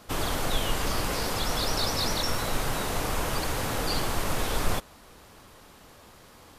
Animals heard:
Dusky Flycatcher, MacGillivray's Warbler